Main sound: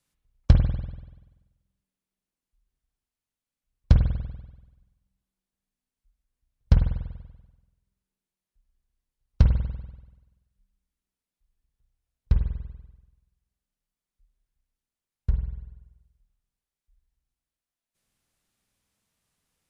drums